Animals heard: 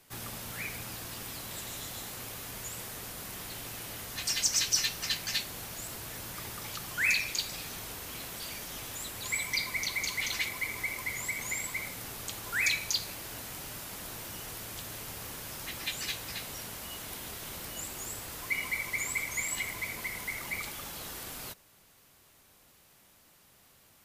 Brown Babbler, Red-cheeked Cordonbleu, Slate-colored Boubou, Tawny-flanked Prinia